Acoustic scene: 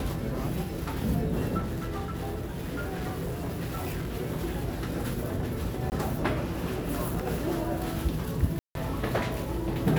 crowded indoor